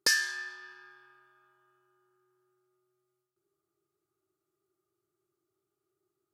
bigbowljuicerstrike04.HP
large metal bowl struck with large metal juicer, highpass filtered
bowl, metal, strike